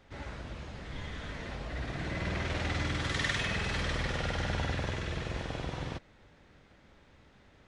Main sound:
motorcycle